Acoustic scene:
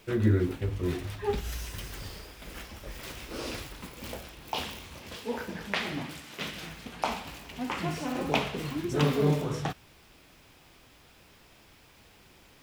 elevator